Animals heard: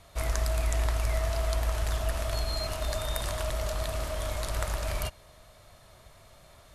Black-capped Chickadee, Wood Thrush